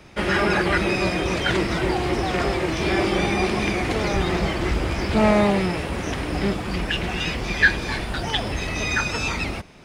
bharatpur black-necked-stork grey heron
Lots of Asian openbill Storks and Grey Herons. Recorded 11 July 2006 in Bharatpur, India on a slightly windy day.
Sennheiser MKH-415T - Sounddevices 722 - Adobe Audition (some light eq' and normalisation)
bharatpur, bird, birds, field-recording, golden-triangle, heron, india, nature, stork